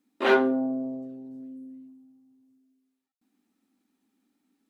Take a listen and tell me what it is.
One-shot from Versilian Studios Chamber Orchestra 2: Community Edition sampling project.
Instrument family: Strings
Instrument: Viola Section
Articulation: spiccato
Note: C3
Midi note: 48
Midi velocity (center): 95
Microphone: 2x Rode NT1-A spaced pair, sE2200aII close
Performer: Brendan Klippel, Jenny Frantz, Dan Lay, Gerson Martinez
c3, midi-note-48, midi-velocity-95, multisample, single-note, spiccato, strings, viola, viola-section, vsco-2